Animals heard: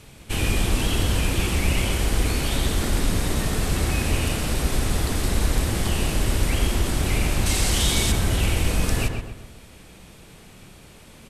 Scarlet Tanager, Wood Thrush